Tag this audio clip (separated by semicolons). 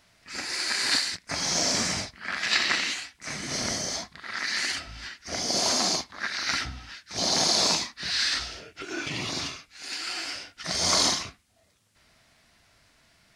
creature; moan; undead; growl; zombie; horror; beast; roar; monster